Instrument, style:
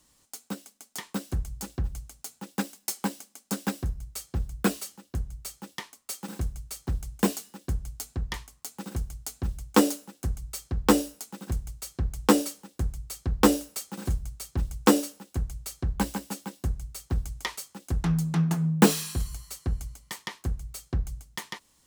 drum kit, afrobeat